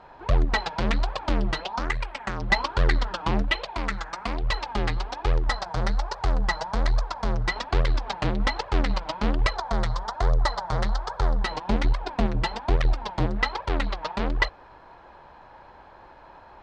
Zero Loop 3 - 120bpm
Percussion, 120bpm, Loop, Distorted, Zero